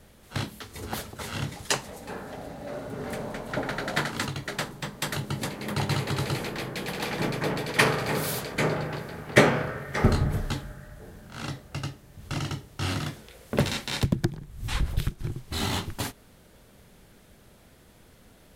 Attic Door Springs 1
The springs on this ceiling door were super metallic so I wanted to record them, sorry for any time I touch the mic!
wood, resonant, squeak, thump, metal, door, foley, creak, close, attic, metallic, springs